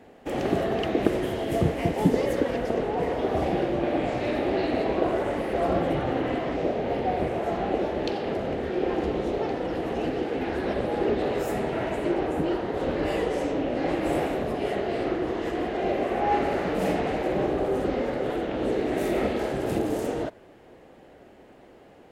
US Shopping mall (Great Lakes Crossing) - internal
The Great Lakes shopping mall main thoroughfare on a Saturday afternoon, passing traffic